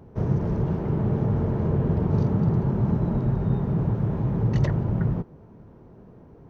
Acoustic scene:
car